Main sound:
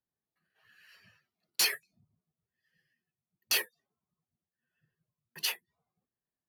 sneeze